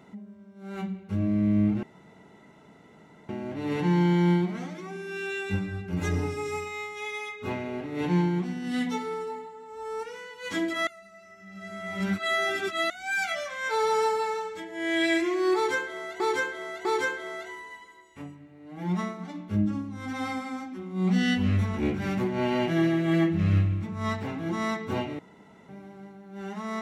Electric cello demo
Near field recording acoustic cello test_small diaphragm condenser mic_Superlux S241/U3_study for mic proximity effect
cello, sample, study, mic, acoustic, proximity, effect